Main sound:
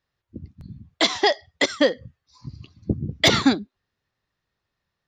cough